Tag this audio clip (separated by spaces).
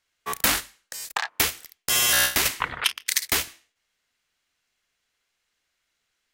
Abstract Loops Percussion